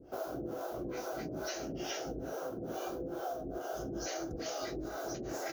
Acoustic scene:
park